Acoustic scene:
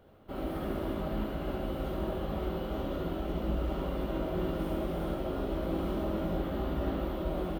elevator